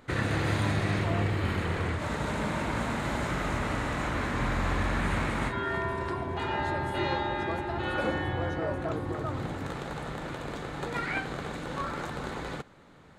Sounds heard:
church bell, traffic noise and roadway noise, bell, motor vehicle (road), vehicle